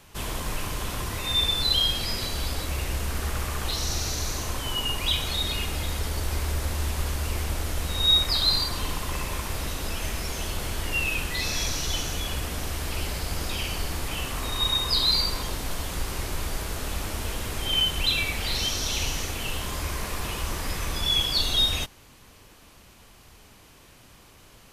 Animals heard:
Hermit Thrush, Hermit Warbler, Spotted Towhee, Western Tanager